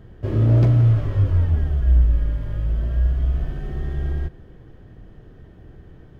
Turning on the motor and roaring in neutral gear, car stopped.
motor, car, idle, acceleration, neutral, accelerating